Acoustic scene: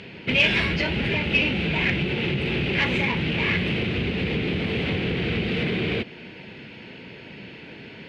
subway